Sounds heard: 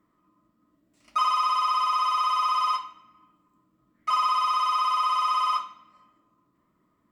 bell ringing